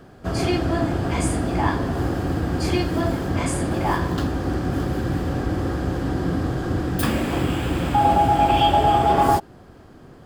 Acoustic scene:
subway